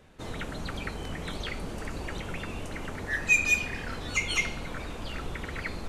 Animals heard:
Iiwi, Omao